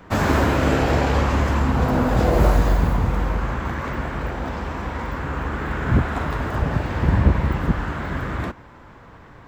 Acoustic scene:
street